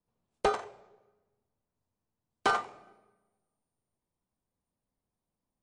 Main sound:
hammer